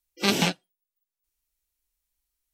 hf junkharmonica c
A traditional spasm band instrument: A comb with a piece of paper over it.